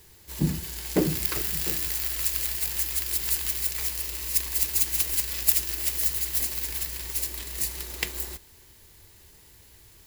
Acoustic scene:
kitchen